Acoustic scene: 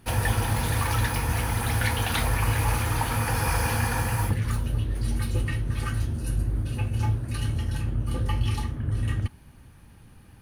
restroom